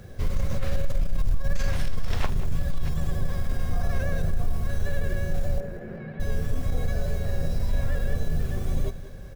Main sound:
mosquito